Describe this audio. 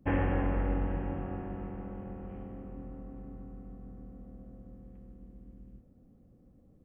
persian musical instrument cetar .... reverb & slow down
sound, effect, strange